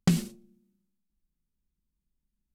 BDP SNARE 003
Snare drums, both real and sampled, layered, phase-matched and processed in Cool Edit Pro. These BDP snares are an older drum with a nice deep resonance. Recorded with a Beyer M201N through a Millennia Media HV-3D preamp and Symetrix 501 compressor.